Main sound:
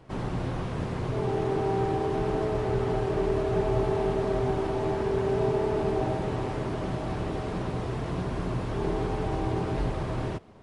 train